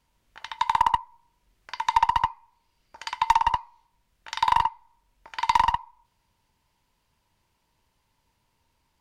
bangkok frog
sound of a wooden frog that makes a kind of frog-like noises when you
rub it with a stick. (mono recording)You can buy your own in the
streets or at the markets in Bangkok.
frog, toy, wood